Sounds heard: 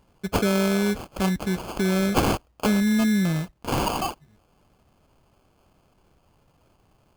female speech and woman speaking, speech, human voice